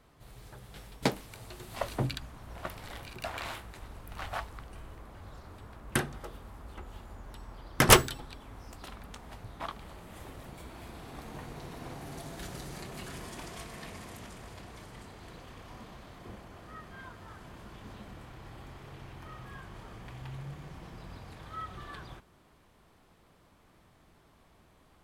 house door opens, exit outdoors, house door closes. car arrives. car door. recorded with zoom h2n and slightly edited with audacity. location: Riihimaki, Finland date: may 2015